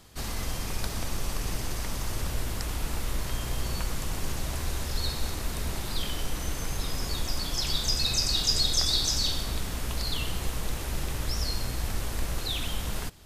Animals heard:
Black-throated Green Warbler, Blue-headed Vireo, Hermit Thrush, Ovenbird, Red Squirrel